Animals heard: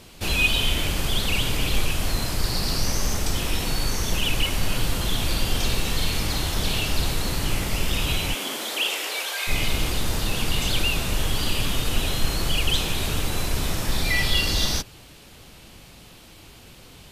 Black-throated Blue Warbler, Black-throated Green Warbler, Eastern Wood pewee, Ovenbird, Red-eyed Vireo, Wood Thrush